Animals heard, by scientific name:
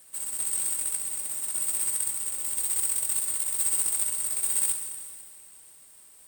Tettigonia viridissima